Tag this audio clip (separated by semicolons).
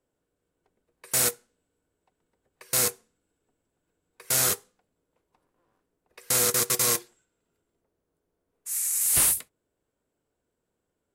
soda-stream; whoosh; buzzing